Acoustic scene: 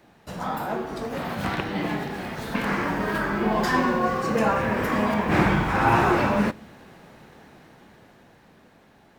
crowded indoor